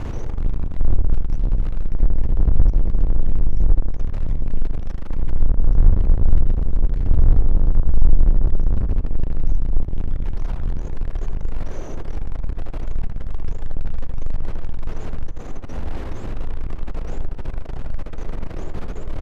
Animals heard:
White-crowned Sparrow